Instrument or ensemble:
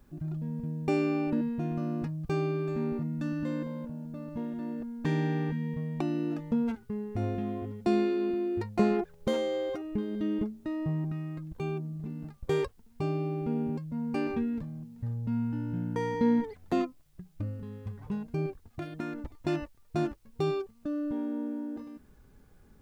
acoustic guitar